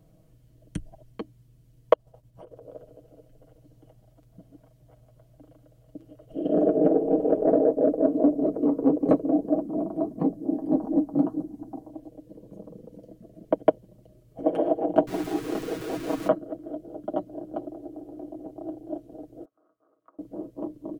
Kind of hard to explain what this is, but my kids have these lopsided plastic balls and this is what they sound like rolling on the wood floor with a contact mic on the floor